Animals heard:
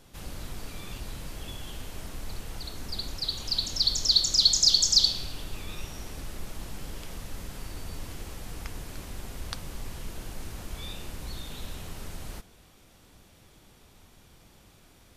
Black-throated Green Warbler, Ovenbird, Red-eyed Vireo, Unknown